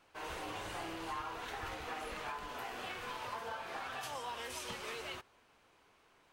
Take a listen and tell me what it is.
Part1 of a beer transaction at Coney Island stadium.
baseball, beer, stadium, transaction